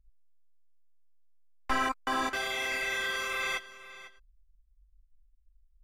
A quick little soundbite representing a victory or triumph. Created using free tools in GarageBand.